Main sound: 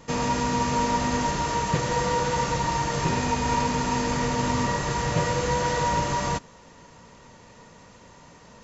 slide rail